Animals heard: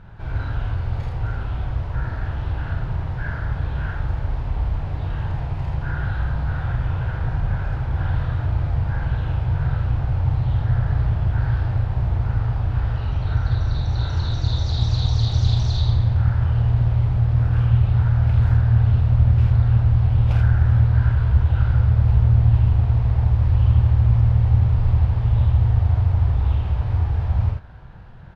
American Crow, Ovenbird